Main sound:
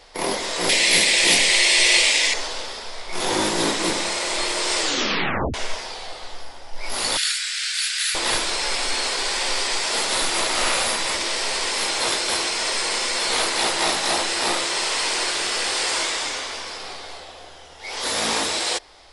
power drill